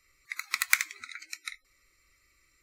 rattle and clacks
shaking my headphones